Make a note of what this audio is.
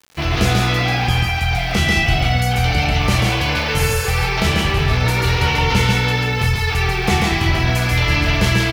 Funk-Rock-Improvisation
It`s a simple music experiment with AbletonLive where I playing on my custom electric-guitar some funk rhythm-chords and power distortion solo. Using drum samples and creating a bass party on my keyboard. Enjoy.
Key - Em.
Tempo - 90 bpm.
abletonlive, experimental, improvisation, improvised, instrumental, live, rock, solo